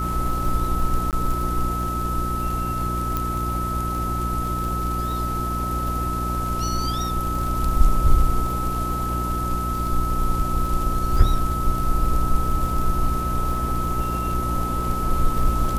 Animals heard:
Hawaii Amakihi